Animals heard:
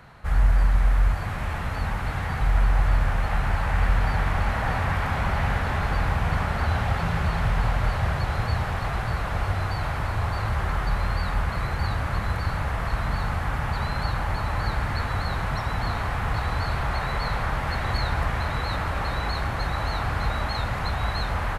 Killdeer